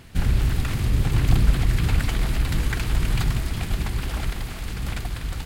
pluie-orage
orage en auvergne avec pluie qui tombe sur différents supports
thunderstorm, auvergne, lightning, storm, orage, pluie, rainstorm, thunder, rain